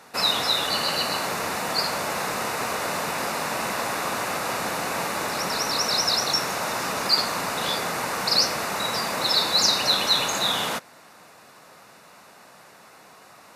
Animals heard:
Dusky Flycatcher, Fox Sparrow, MacGillivray's Warbler